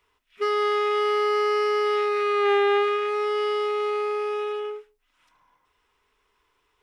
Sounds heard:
wind instrument and woodwind instrument, musical instrument, music